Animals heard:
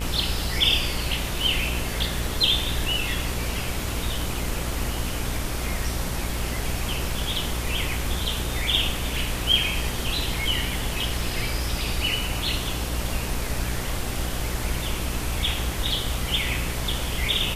American Robin